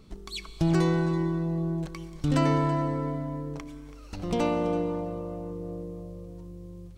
slow, dreamy, 7th chords played on a nylon string guitar.
nylon, guitar, chord, seventh